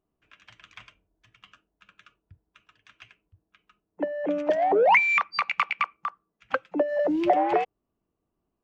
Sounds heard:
keyboard typing, phone ringing